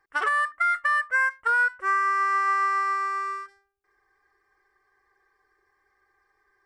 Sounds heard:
harmonica, musical instrument, music